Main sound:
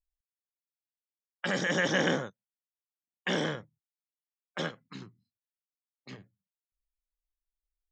throat clearing